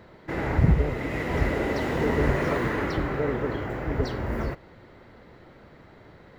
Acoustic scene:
residential area